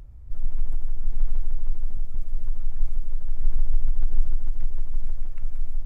Wing Flap Flutter
I fluttered a plastic spatula in front of my TLM-103 in the studio. If you want it to sound small you'll want to filter off the low end. On the other hand, you can probably get some fun gigantic effects by using just the bass, or even pitching it down.
This was for the moth wing flutter in "Molly Moth Saves Christmas":
AudioDramaHub, bird, butterfly, flap, flutter, moth, wing